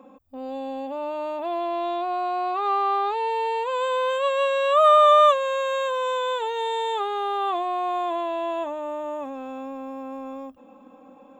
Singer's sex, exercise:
female, scales